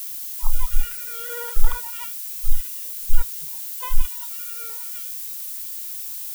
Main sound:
mosquito